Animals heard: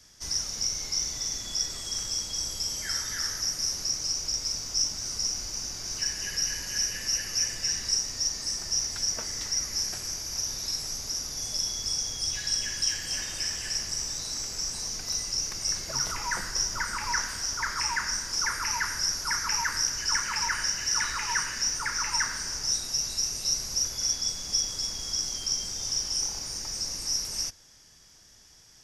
Amazonian Grosbeak, Black-faced Antthrush, Solitary Black Cacique, Thrush-like Wren